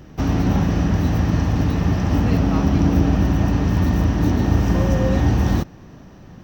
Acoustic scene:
bus